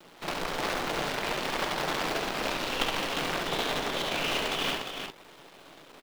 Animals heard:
Red-eyed Vireo, Scarlet Tanager